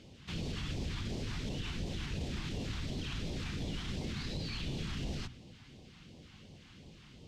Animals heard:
Eastern Wood pewee, Red-eyed Vireo